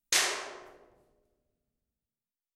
One of a series of sounds recorded in the observatory on the isle of Erraid